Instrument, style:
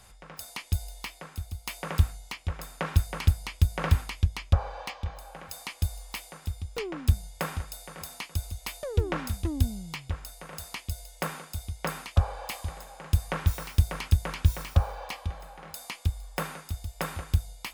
drum kit, afrobeat